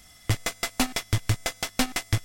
"12 beat" drum pattern from Yamaha PSS-170 keyboard
pss170, 80s, portasound, yamaha